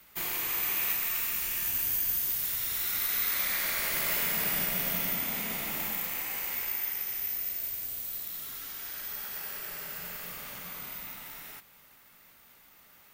Phaser Effect 001
audacity, Effect, Phaser